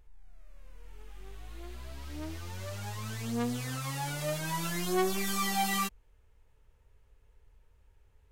This is a uplifter created in Serum and processed with third party effects. The sound would be most suitable in the build section of a EDM track to create tension before a section change.